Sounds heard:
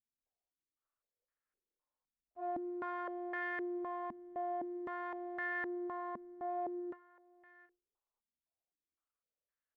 wind instrument and woodwind instrument, musical instrument, music